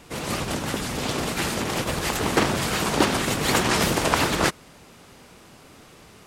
footsteps boots packed snow approach and walk past